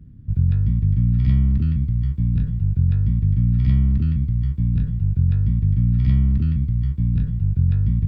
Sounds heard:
bass guitar, guitar, plucked string instrument, musical instrument, music